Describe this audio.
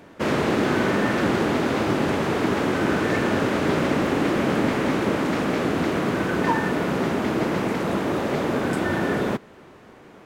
cr dry forest morning 03
An ambient field recording of a lower elevation dry forest near Monteverde Costa Rica.
Recorded with a pair of AT4021 mics into a modified Marantz PMD661 and edited with Reason.